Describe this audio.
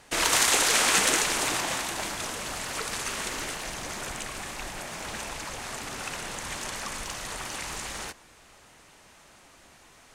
1. waves, close recording, beach, portugal
A very close recording of waves coming to the beach. I did it to get more details on the small differenc sounds waves are producing.